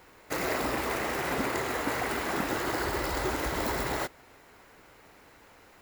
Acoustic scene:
park